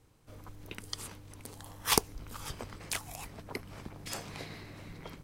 Eating apple
consuming, eating, food